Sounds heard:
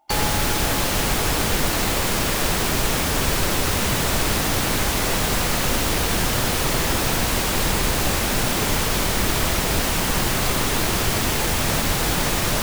doorbell, door, domestic sounds and home sounds, alarm